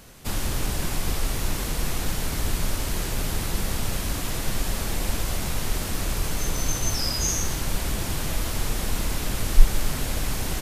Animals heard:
Black-throated Green Warbler